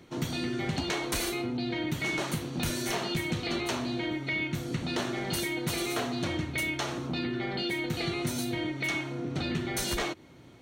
random voice memos